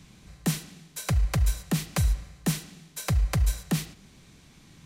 Just a drum loop :) (created with flstudio mobile)
drums, dubstep, loop, synth, beat, drum